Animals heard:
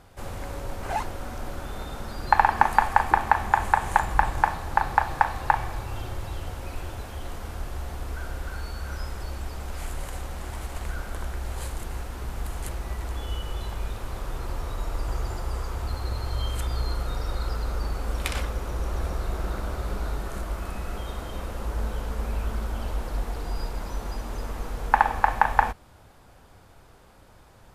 American Crow, Blackburnian Warbler, Hermit Thrush, Ovenbird, Winter Wren, Yellow-bellied Sapsucker